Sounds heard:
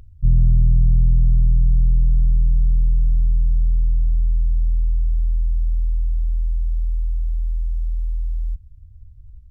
piano, keyboard (musical), musical instrument, music